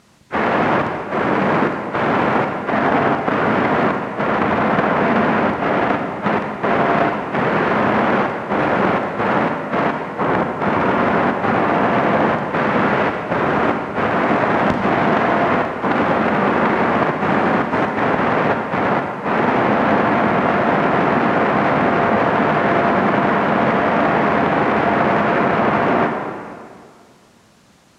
Searching radio stations
This is captured by scanning FM-band with Tecsun PL-380. Recorded to Zoom H1n from headphone output. Normalized with Audacity, no other editing.
FM, hum, scanning